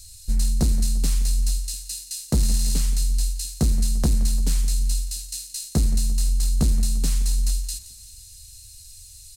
Beat aka "Face"
A simple beat-loop aka "Face".